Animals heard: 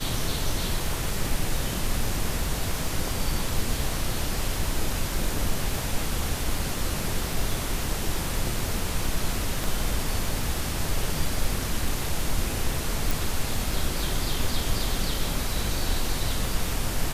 Ovenbird